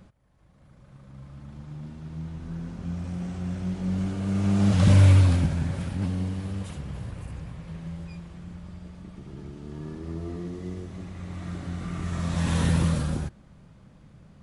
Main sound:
motorcycle